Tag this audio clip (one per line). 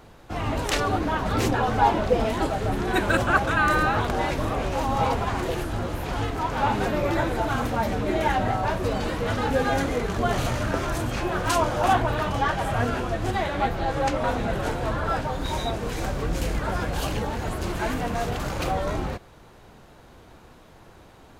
Field-recording
talking
market
walking